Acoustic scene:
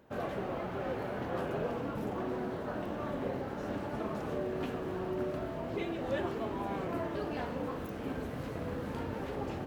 crowded indoor